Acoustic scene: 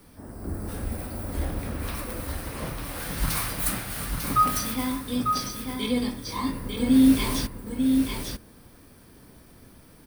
elevator